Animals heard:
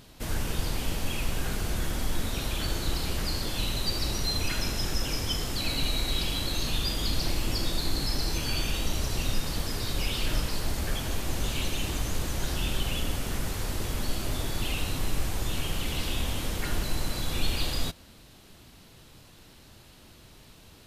Black-and-white Warbler, Eastern Wood pewee, Ovenbird, Red-eyed Vireo, Winter Wren